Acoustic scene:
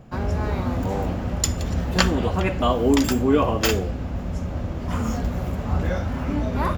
restaurant